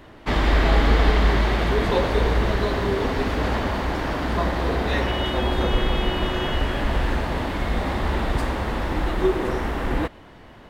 Distant traffic in the morning, Rome
Distant traffic and some voices in a small street in Rome, early morning. Recorded with a Zoom H1.
field-recording, traffic, city, noise, street